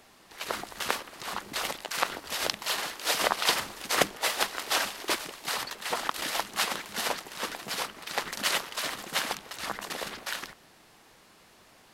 Footsteps / walking fast on wet gravel (2 of 3)
feet, foot, footsteps, gravel, ground, steps, walk, walking, wet